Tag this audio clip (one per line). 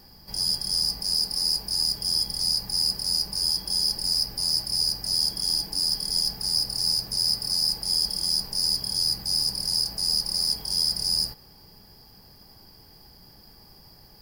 cricket
grillo